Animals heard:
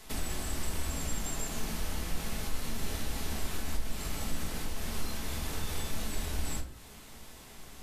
Golden-crowned Kinglet, Mountain Chickadee